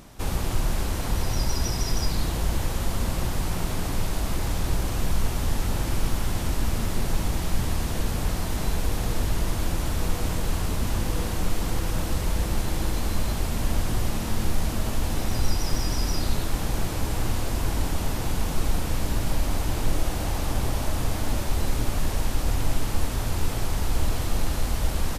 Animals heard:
Yellow-rumped Warbler